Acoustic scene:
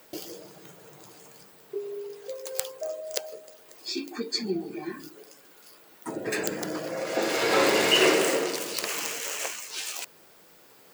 elevator